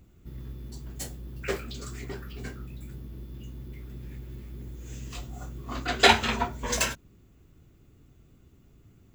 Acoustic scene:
kitchen